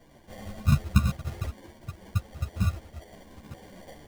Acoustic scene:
park